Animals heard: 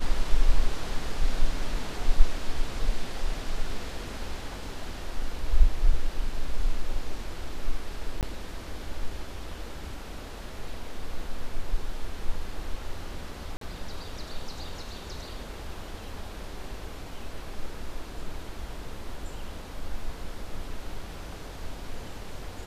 Ovenbird